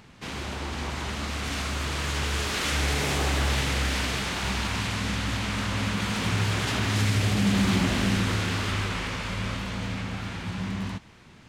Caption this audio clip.
2012-04-05 rainy night by a bank
On a rainy evening I set up my mics under a roof near a street and recorded the traffic going past. The street is one way and the traffic passes from right to left. Recorded with AT4021 mics into a modified Marantz PMD661 and edited with Reason.
bus, cityscape, drip, field-recording, phonography, rain, splash, street, traffic, truck